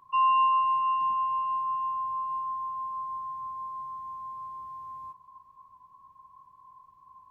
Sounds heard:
bell